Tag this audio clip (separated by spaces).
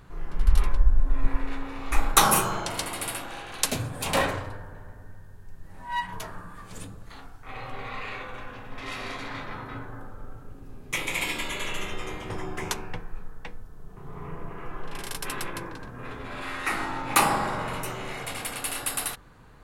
abstract creak creaking creaky creepy door hinges menacing metal old springs squeaky wood